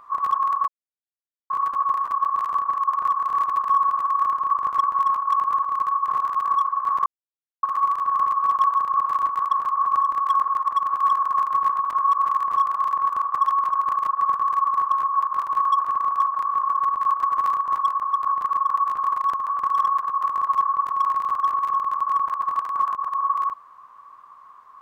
population noise 1
Like the tags say: blips and pops in a very reverby space. It is made with Pd.